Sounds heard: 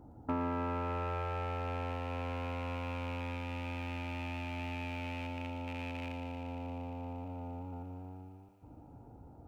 piano, keyboard (musical), musical instrument, music